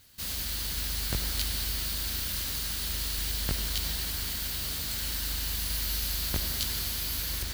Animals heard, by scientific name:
Leptophyes albovittata